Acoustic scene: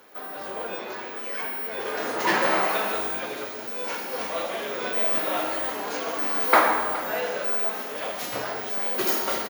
cafe